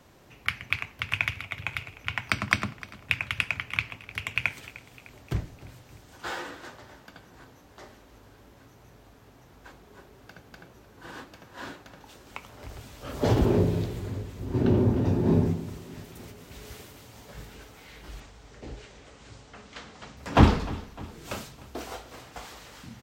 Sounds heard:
footsteps, keyboard typing, window open close